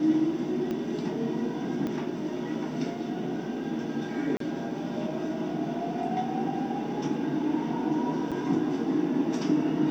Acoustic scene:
subway